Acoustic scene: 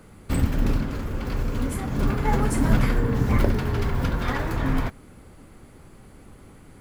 bus